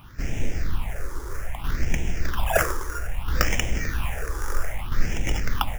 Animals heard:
Eastern Chipmunk, Red-eyed Vireo, Scarlet Tanager